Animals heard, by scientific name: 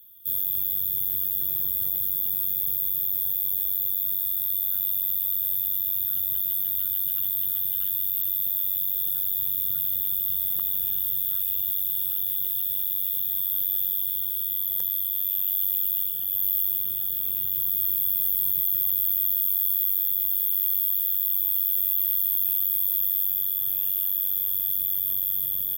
Oecanthus dulcisonans